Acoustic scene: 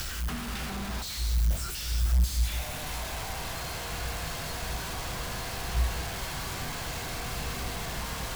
restroom